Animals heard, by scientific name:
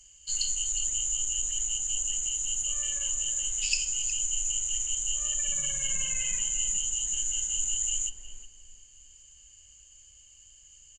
Dendropsophus minutus, Dendropsophus nanus, Physalaemus albonotatus